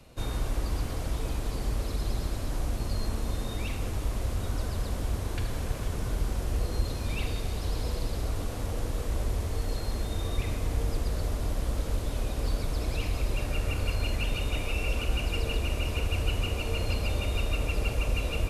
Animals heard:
Black-capped Chickadee, Great Crested Flycatcher, Northern Flicker